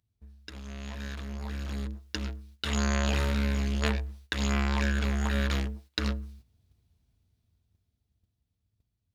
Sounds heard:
musical instrument, music